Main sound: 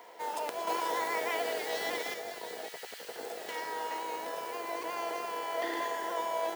mosquito